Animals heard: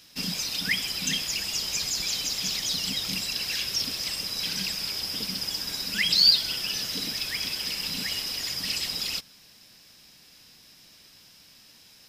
Pale White-eye